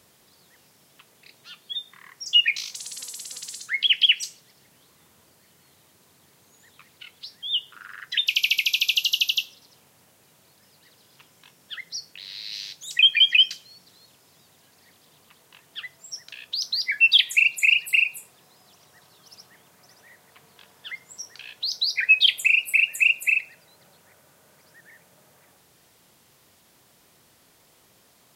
nightingale inside a willow hedge, in the morning /ruiseñor dentro de un seto de sauces, por la mañana
birds, south-spain, nature, nightingale